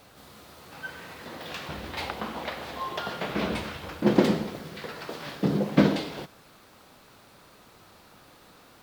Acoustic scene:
elevator